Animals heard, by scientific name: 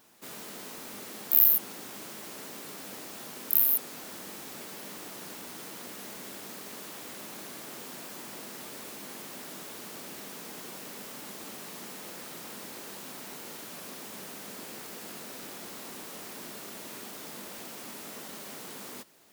Isophya clara